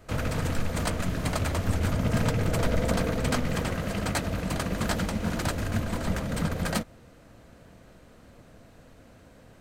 Speedboat Outboard Motors, Tidore, Indonesia
Twin Yamaha outboard motors roar on the public speedboat from Pulau Tidore to Ternate, Spice Islands, Indonesia
diesel, harbor, shaft, tropical, engine, boat, Asia, transportation, rpm, propeller, Ternate, speedboat, ferry, ocean, ship, Yamaha, carrier, vessel, twin, port, field-recording, speed, Tidore, outboard